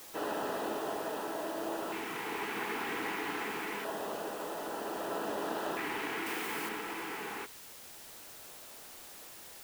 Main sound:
fan